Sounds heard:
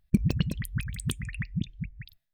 fill (with liquid), water, liquid